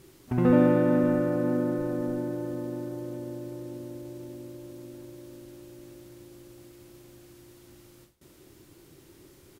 Tape El Guitar 13
Lo-fi tape samples at your disposal.
collab-2, guitar, mojomills, el, vintage, tape, Jordan-Mills, lofi, lo-fi